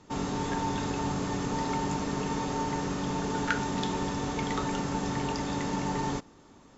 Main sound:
pump